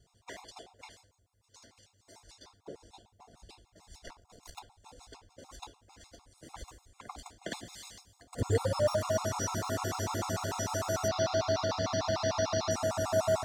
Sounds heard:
footsteps, vacuum cleaner